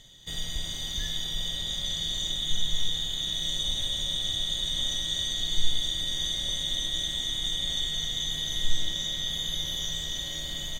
taman negara crickets and peeps
sounds of birds insects and miscellaneous rainforest creatures recorded in Malaysia's stunning Taman Negara national park. Uses the internal mic on my H4 Zoom.